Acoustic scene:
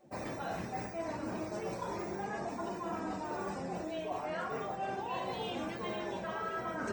cafe